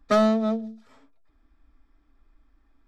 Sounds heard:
wind instrument and woodwind instrument, musical instrument, music